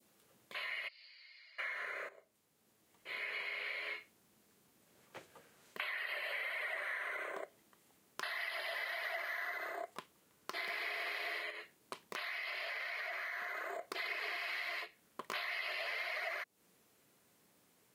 LIGHT SABRES 1
I was up in the loft and found tow old 'light sabres' that had been there for years. To my surprise they still worked, so heere thy are, as recorded. There are a few clicks on here that are the sound of the buttons being pushed.